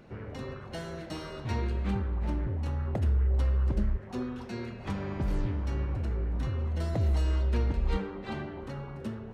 Thanks, and have a nice day! I also added some sweet FX, too! :P
Sound Count: 37
Tempo: 120 BPM
Victornatas, haunted, thrill, creepy, suspense, combination, horror